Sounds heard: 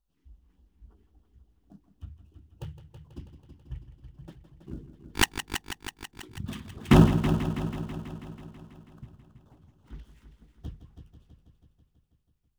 door open close, footsteps